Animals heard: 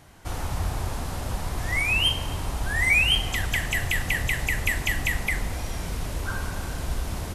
Northern Cardinal